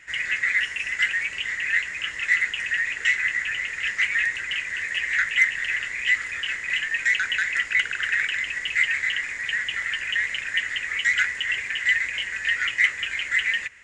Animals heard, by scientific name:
Boana bischoffi, Sphaenorhynchus surdus